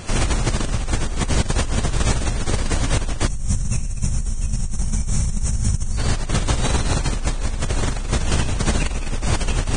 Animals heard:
American Robin, Eastern Wood pewee